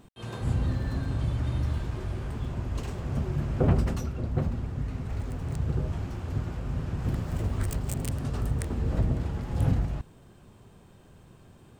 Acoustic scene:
bus